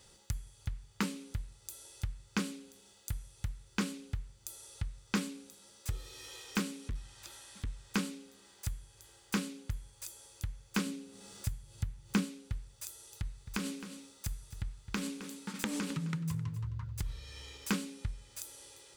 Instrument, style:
drum kit, rock